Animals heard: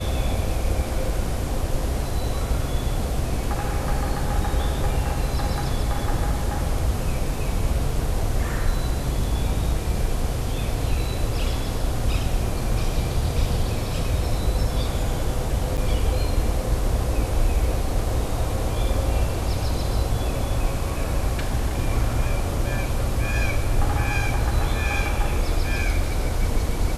Blue Jay, Yellow-bellied Sapsucker